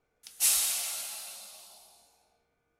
Air pressure release from a piece of mechanical equipment on an oil rig